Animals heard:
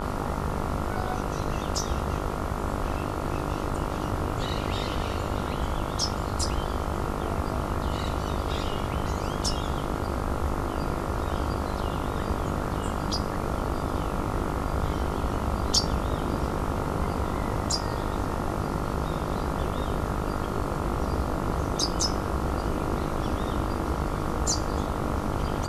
Rufous-capped Warbler